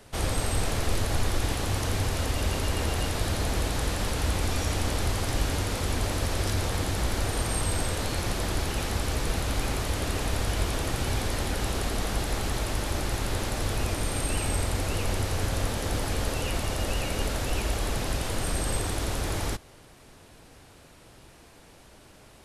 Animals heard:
American Robin